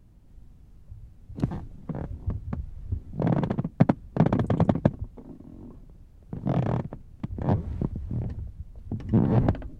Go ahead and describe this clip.
Noise of making comfortable in car seats.